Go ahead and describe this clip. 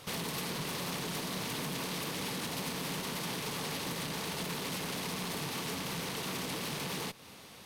Heavy rain on windshield, recorded inside the car.
rain, heavy-rain